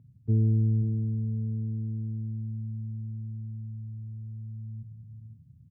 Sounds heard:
bass guitar, guitar, plucked string instrument, musical instrument, music